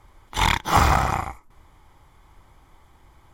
tiger roar
a recording of me mimicking a tiger by using an empty toilet roll
tiger, animal, roar